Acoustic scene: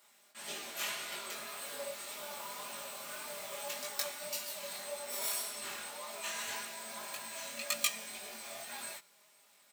restaurant